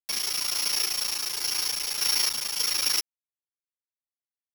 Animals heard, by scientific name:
Tettigonia cantans